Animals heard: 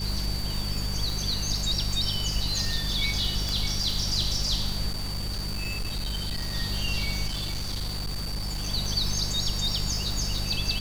Hermit Thrush, Indigo Bunting, Ovenbird, Yellow-bellied Sapsucker